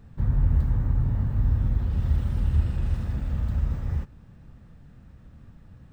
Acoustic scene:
car